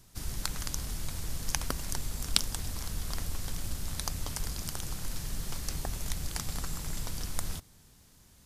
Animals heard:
Golden-crowned Kinglet